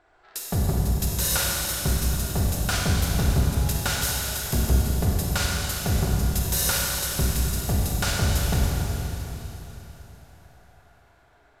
hip hop dub.
This drum loop has a dubby vibe to it
drums, funky, groovy, hop, percs, dance, loop, beat, hip, beats, percussion-loop, drum-loop